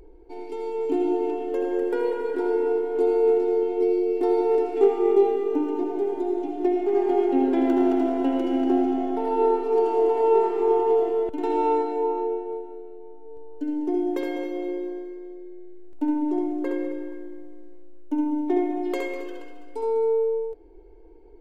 Spring Sleet song by James Marlowe
A sad slow song played on a ukulele
Free, Music, Royalty